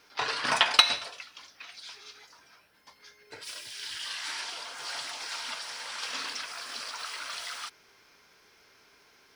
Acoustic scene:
kitchen